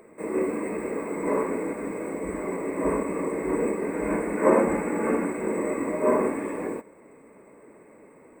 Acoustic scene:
elevator